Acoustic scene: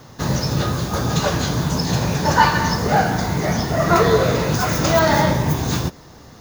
residential area